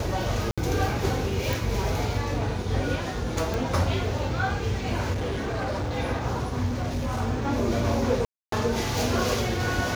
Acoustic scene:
crowded indoor